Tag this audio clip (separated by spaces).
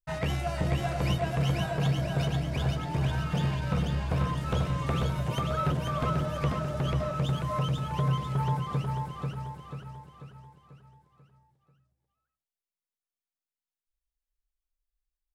ambiance ambience ambient atmo atmosphere background-sound chanting ecuador field-recording idigenas indian-ceremony indians jungle latin-amerik latin-amerika Mike-Woloszyn people percusion quito soundscape south-america south-amerika street-atmo sur-america Tunk volklore volk-musik Woloszy Woloszyn-Mike